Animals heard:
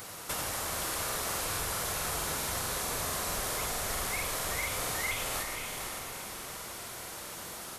Northern Cardinal